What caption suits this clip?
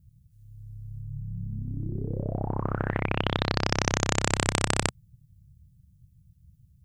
Smooth synth cutfreq fade in/out